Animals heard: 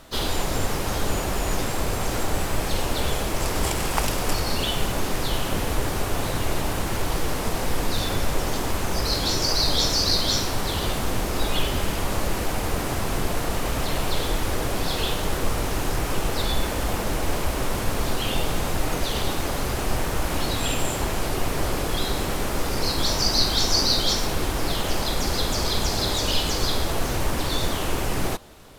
Blue-headed Vireo, Brown Creeper, Common Yellowthroat, Golden-crowned Kinglet, Ovenbird, Red-eyed Vireo